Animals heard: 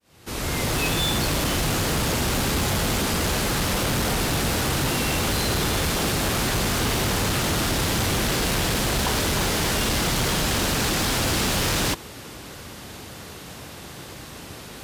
Hermit Thrush